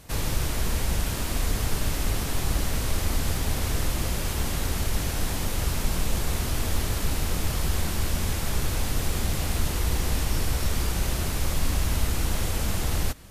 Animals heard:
Black-throated Green Warbler